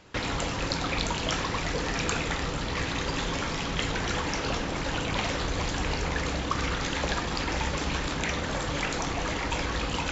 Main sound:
pump